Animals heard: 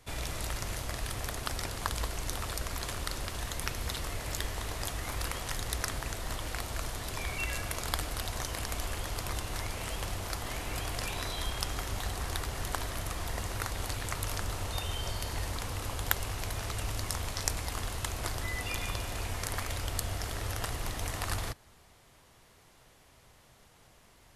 Northern Cardinal, Wood Thrush